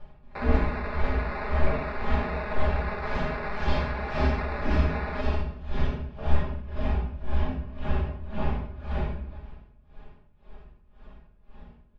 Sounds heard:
frying (food), dishes and pots and pans, domestic sounds and home sounds